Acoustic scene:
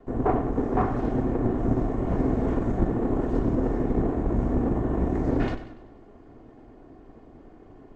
elevator